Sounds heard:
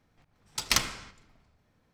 door, domestic sounds and home sounds